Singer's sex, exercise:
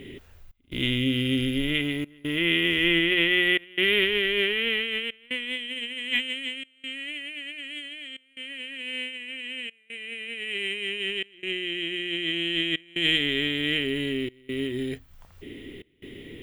male, scales